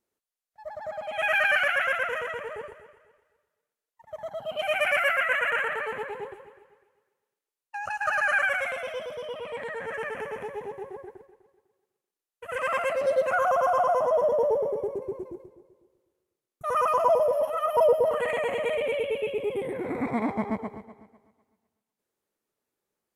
Comic Ghost Voice
Believe it or not, only an echo filter was used... Don't know why my body makes such noises ehe.
boo, rpg, voice, comic, sweet, ghost